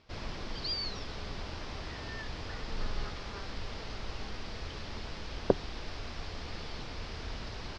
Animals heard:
Erckel's Francolin, Hawaii Amakihi